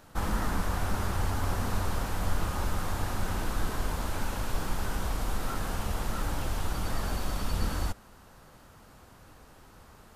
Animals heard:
Blackburnian Warbler, Dark-eyed Junco